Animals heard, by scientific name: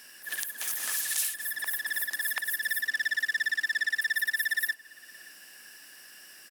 Oecanthus californicus